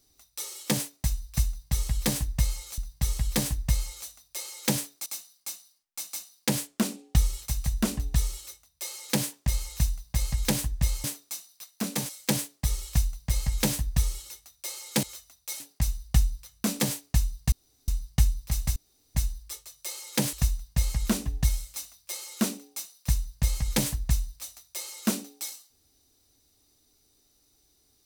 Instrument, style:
drum kit, hiphop